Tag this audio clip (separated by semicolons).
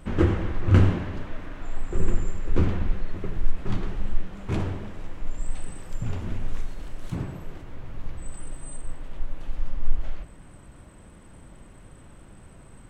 paris; street; night; car; unloading; truck